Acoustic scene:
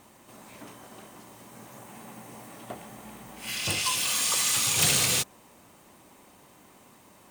kitchen